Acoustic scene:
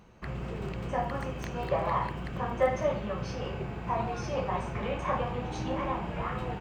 subway